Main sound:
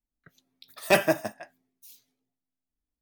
laughter